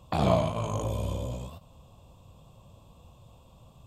Tibetan Zombie Monk
Throat-singing like zombie growl
monk, moan, growl, undead, zombie, creepy, moaning, singing, throat, horror